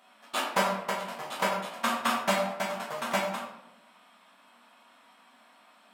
Percussive Loop 140BPM
I was bored and made this loop on FL Studio.
I made this loop using no drum samples. (Adding some effects to little motor sound i recorded)
For making this, you mainly need Gross Beat with Drum Loop preset on volume (the bottom one) section. I have explained all the presets I used for this in the sound I have linked below.
The another loop drum loop i made using this and layering some drum samples
Original motor sound that i used for making this